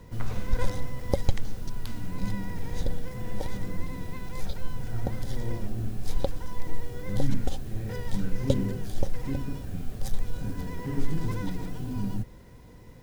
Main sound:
mosquito